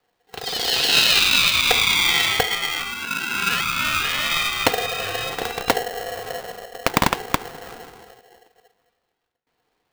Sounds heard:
fireworks, explosion